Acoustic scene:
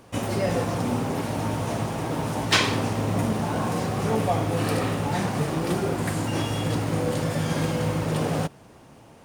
cafe